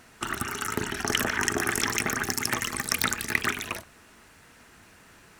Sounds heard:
fill (with liquid), trickle and dribble, engine, liquid, pour